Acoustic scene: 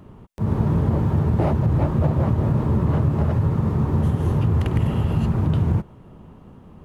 car